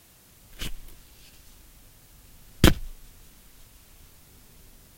Melon Stabs (Clean)
We stabbed some melons to make sound effects for someone being stabbed by a knife.